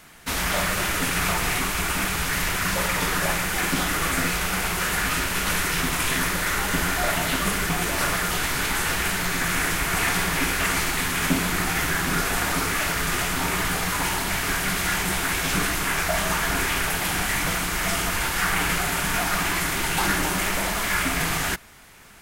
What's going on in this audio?
Nolde Forest - Water In Spring House
Water flowing inside a spring house along the Watershed Trail in Nolde Forest, Mohnton, PA.
Recorded with a Tascam PR-10.
field-recording, flowing, nolde-forest, spring, water